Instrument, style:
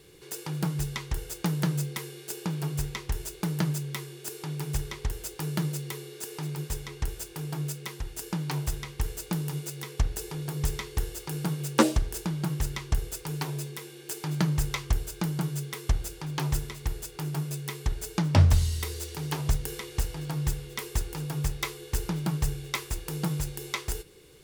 drum kit, afrocuban